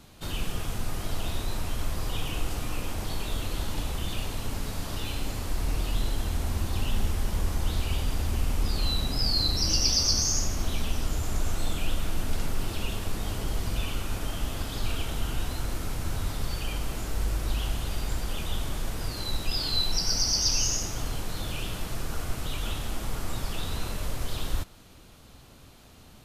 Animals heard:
Black-throated Blue Warbler, Black-throated Green Warbler, Blackburnian Warbler, Eastern Wood pewee, Red-eyed Vireo